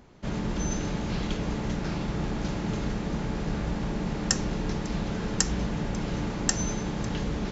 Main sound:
valve